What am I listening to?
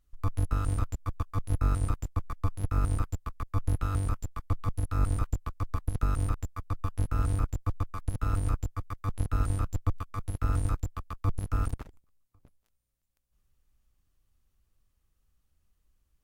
glitchy monotribe loop
digital, electronic, glitch, monotribe, noise, harsh, synth-percussion, lo-fi